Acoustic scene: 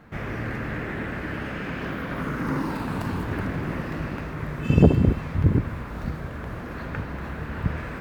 residential area